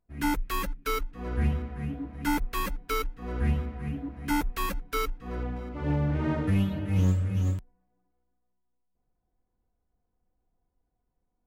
Dark Ruler
The Devil Managing a Key Board.Recorded at 118bpm.